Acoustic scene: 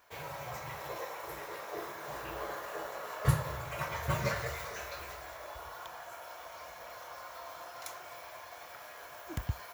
restroom